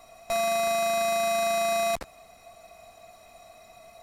This sound is a monotron beep put through Saro (a free VST amp sim by antti @ smartelectronix).
The monotron is a very simple synth, does not have amplitude or filter envelopes. It can produce clicks on sound start and stop.
When that happens the Saro effect tends to emphasize the clicks. I have left them on, so you have the option of keeping them in or editing the sound to get rid of them.
monotron-duo, Saro, bleep, electronic